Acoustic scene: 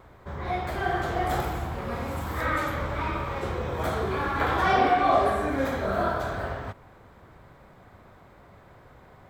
restaurant